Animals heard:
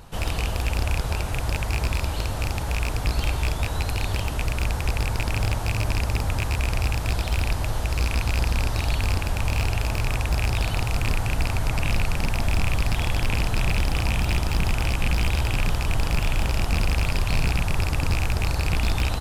Eastern Wood-Pewee, Great Crested Flycatcher, Red-eyed Vireo